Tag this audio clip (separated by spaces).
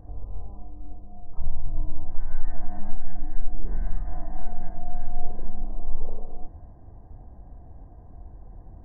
ambient deep horror surrealistic